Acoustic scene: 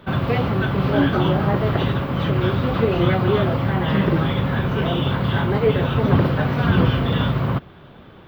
bus